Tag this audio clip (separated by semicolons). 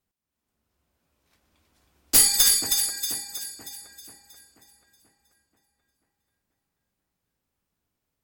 fall; foley; impact; knife; metal; sword